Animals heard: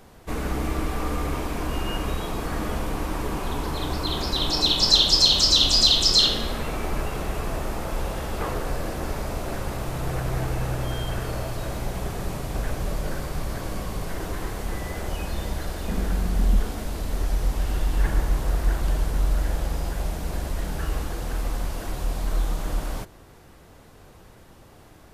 Hermit Thrush, Ovenbird, Red-winged Blackbird